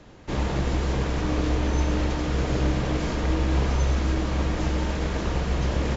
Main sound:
fan